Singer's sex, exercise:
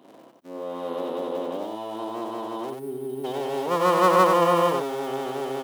female, arpeggios